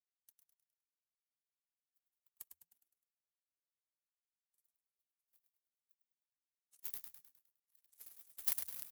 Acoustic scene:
kitchen